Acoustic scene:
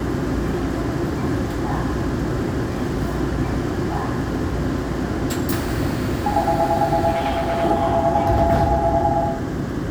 subway